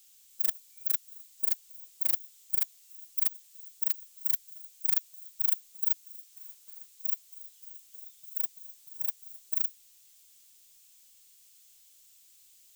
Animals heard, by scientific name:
Platycleis albopunctata